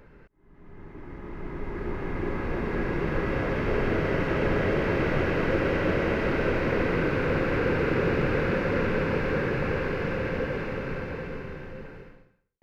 Spooky Hum
Pad sound, very airy and tense.
aity, ambient, dark, dirge, noise, pad, soundscape, tension